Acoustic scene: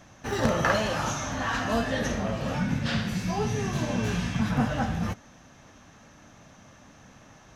restaurant